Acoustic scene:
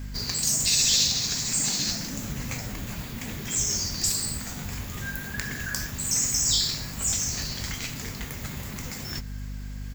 park